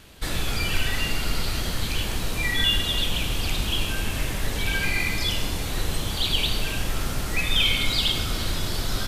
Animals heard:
American Crow, Blue Jay, Eastern Wood pewee, Ovenbird, Pine Warbler, Red-eyed Vireo, Wood Thrush